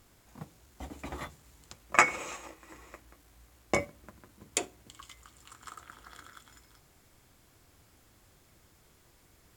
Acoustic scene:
kitchen